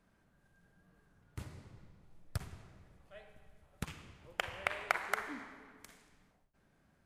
Recorded inside beachvolley location with 2 teams training